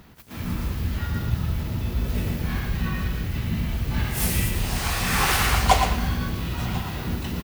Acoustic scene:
elevator